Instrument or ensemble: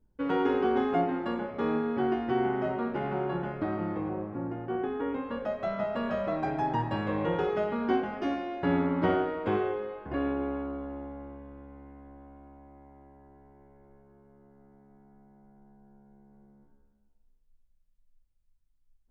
solo piano